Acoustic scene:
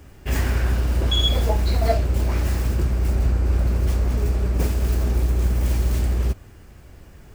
bus